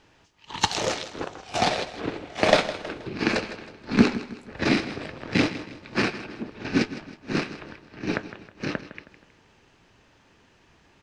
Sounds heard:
chewing and mastication